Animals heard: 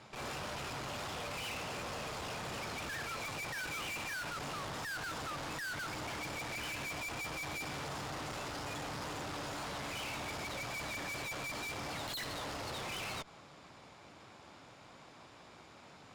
Red-and-yellow Barbet, Sulphur-breasted Bushshrike